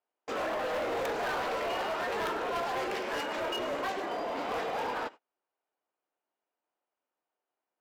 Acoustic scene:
crowded indoor